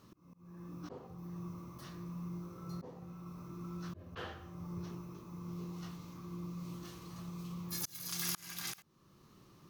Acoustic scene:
kitchen